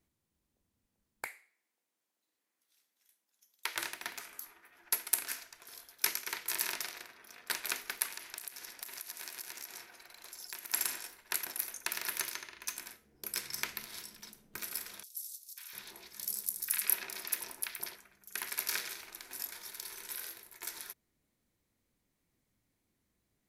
raw recording of goofing around with pins on a wooden desk